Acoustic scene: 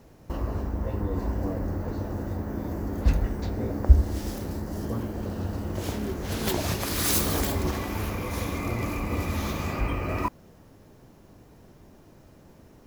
subway